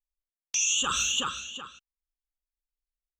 This is a vocal effect with me saying "Sha" Echo, phaser, delay, and reverb effects are added